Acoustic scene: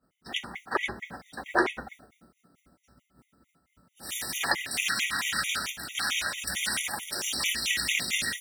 kitchen